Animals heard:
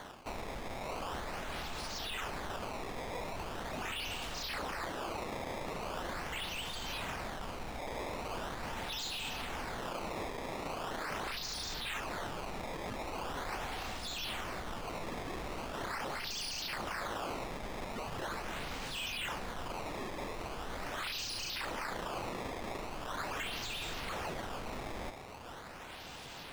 Chimney Swift, Chipping Sparrow, Red-eyed Vireo